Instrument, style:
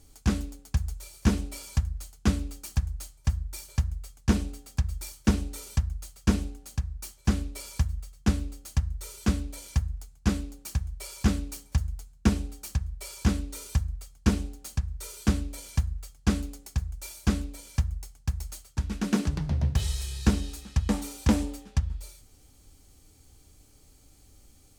drum kit, dance